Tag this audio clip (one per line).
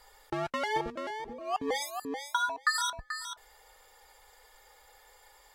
acid
alesis
ambient
base
bass
beats
chords
electro
glitch
idm
kat
leftfield
micron
small
synth
thumb